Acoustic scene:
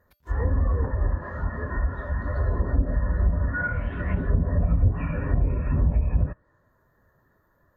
park